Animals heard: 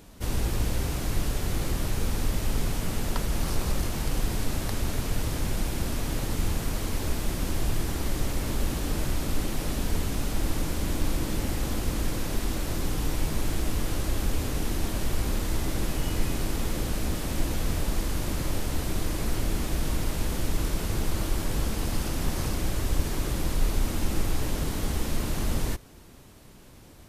Hermit Thrush